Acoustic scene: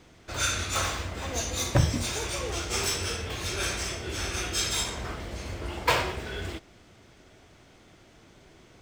restaurant